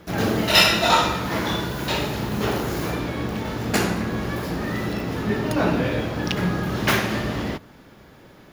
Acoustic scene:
restaurant